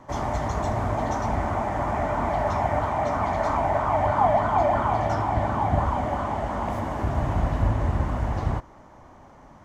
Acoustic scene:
residential area